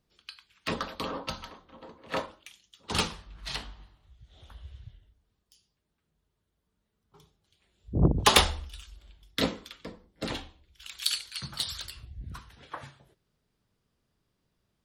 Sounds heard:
door open close, footsteps, keychain